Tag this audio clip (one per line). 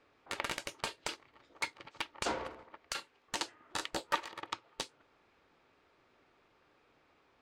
power
voltage
electricity
circuitbending
arc